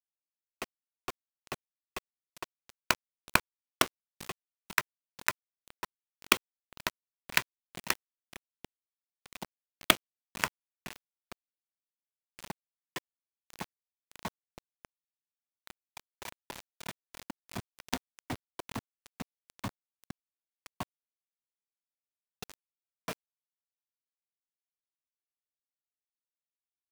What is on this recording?
Slicing and chopping onions on a wooden board with a stainless steel knife
Recorded with Zoom H4N , unprocessed
board, chop, chopping, cooking, food, kitchen, knife, onion, slice, slicing, vetegales, wood